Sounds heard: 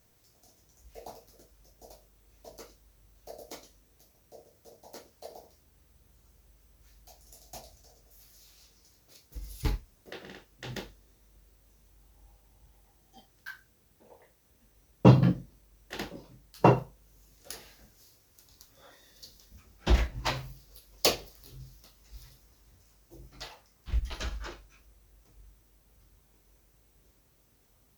cutlery dishes, door open close, footsteps, keyboard typing, light switch